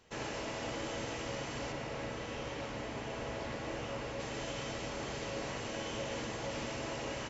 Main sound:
fan